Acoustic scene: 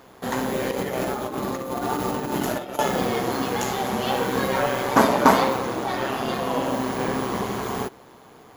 cafe